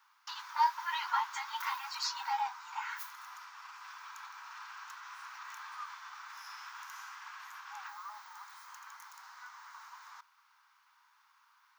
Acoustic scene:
subway